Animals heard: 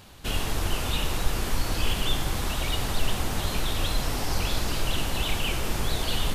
Red-eyed Vireo